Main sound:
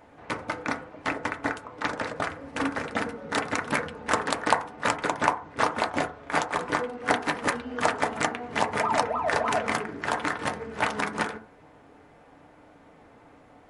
clapping